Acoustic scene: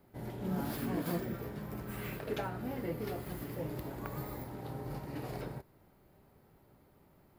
cafe